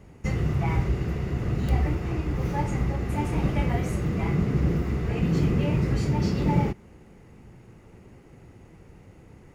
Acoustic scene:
subway